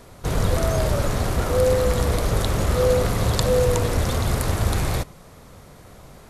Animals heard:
Mourning Dove